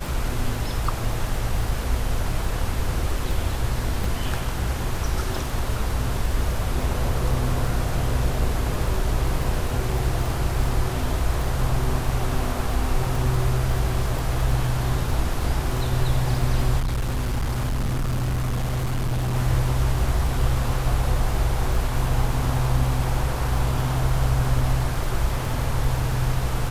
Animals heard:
Downy Woodpecker, Indigo Bunting